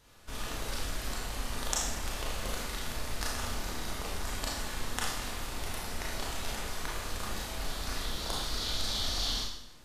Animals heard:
Ovenbird